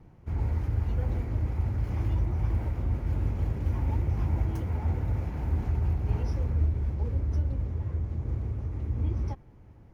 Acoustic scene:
subway